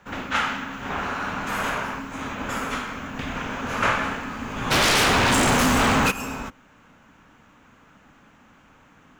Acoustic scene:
restaurant